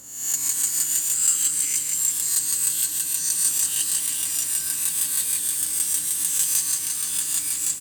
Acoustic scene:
kitchen